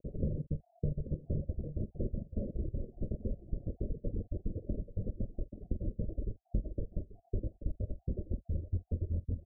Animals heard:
Blue-headed Vireo, Red-winged Blackbird